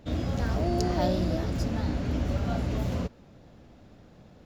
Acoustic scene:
restaurant